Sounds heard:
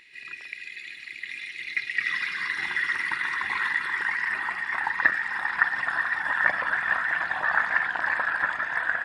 fill (with liquid), liquid